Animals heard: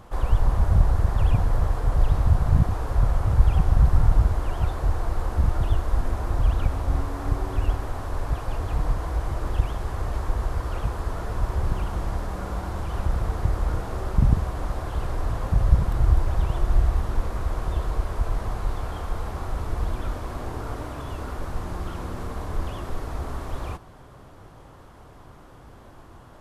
Red-eyed Vireo